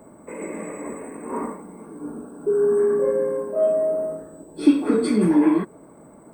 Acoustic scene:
elevator